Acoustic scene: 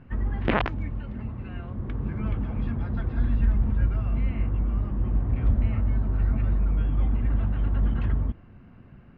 car